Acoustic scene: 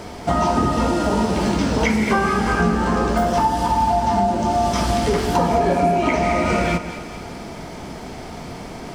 cafe